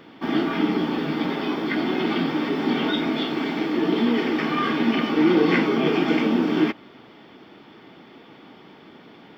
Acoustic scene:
park